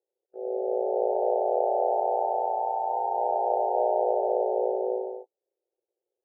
08 Metallic Additive Shimmer
A metallic shimmer produced by additive synthesis.
additive-synthesis, maxmsp, audio-art, itp-2007, metallic